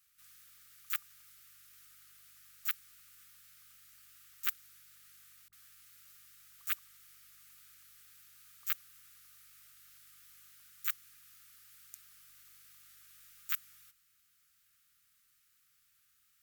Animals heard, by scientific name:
Phaneroptera falcata